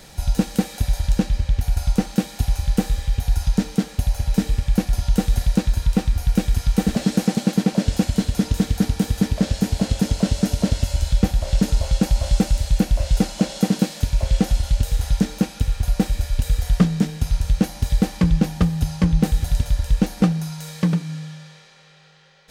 Crazy Metal Drummer
A short drummer session.